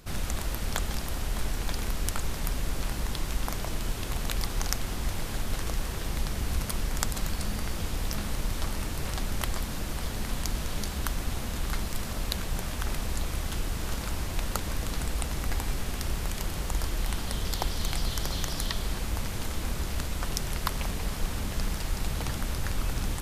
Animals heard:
Black-throated Green Warbler, Ovenbird